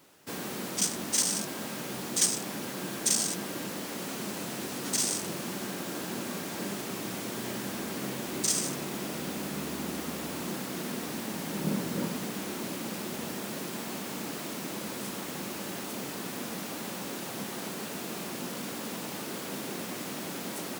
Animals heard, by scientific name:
Chorthippus mollis